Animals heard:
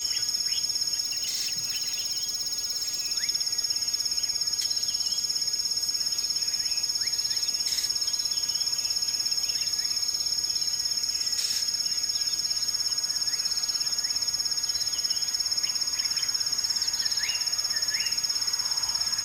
Slate-colored Boubou